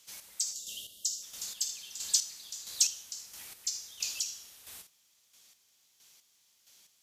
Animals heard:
Eastern Chipmunk, Ovenbird, Red-eyed Vireo